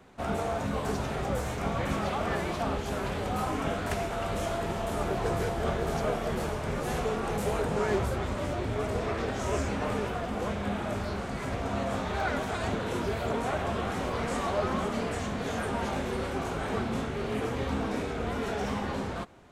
I have recorded this file on a fridaynight on leidseplein square in Amsterdam, Holland.
crowd, exterior, field-recording, music, night, talking